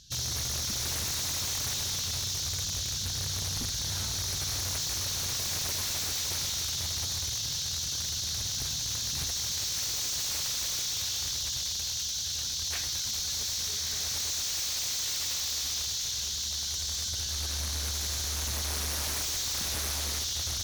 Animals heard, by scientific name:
Magicicada tredecassini